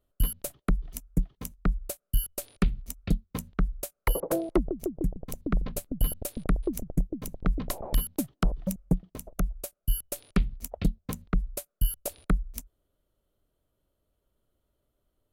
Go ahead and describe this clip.
disturbed nest
minimal techno loop, about an disturbed bird nest.
industrial, loops, machines, minimal, techno